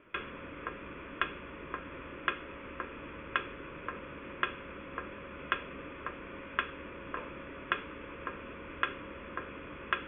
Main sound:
valve